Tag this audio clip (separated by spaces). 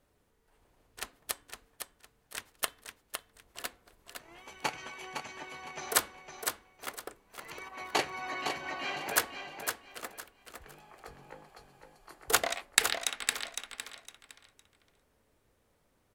broken buttons cassette clicks deck eject glitch pieces player recorder tape